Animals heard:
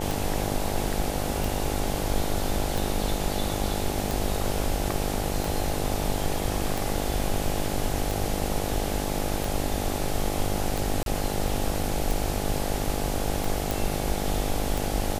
Ovenbird